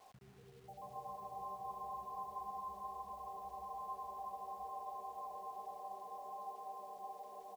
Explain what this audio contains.
KFA17 100BPM
A collection of pads and atmospheres created with an H4N Zoom Recorder and Ableton Live
calm, euphoric